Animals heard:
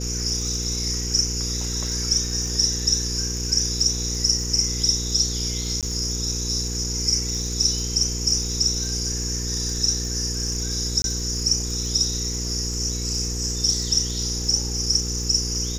Bluish-fronted Jacamar, Dusky-capped Greenlet, Plumbeous Pigeon, Russet-backed Oropendola, Wing-barred Piprites, unidentified bird